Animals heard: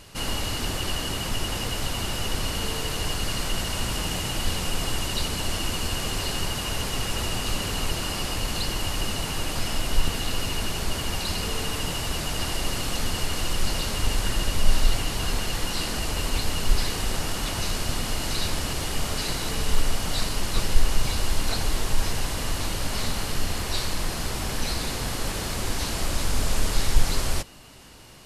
Black-headed Saltator